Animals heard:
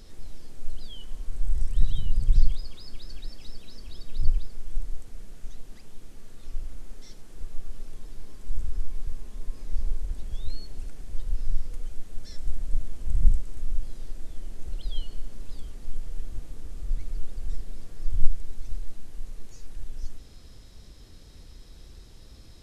Hawaii Amakihi